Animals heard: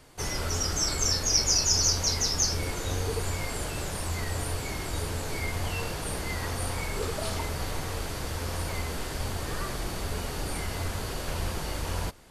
Andean Motmot, Slate-throated Redstart, Yellow-backed Oriole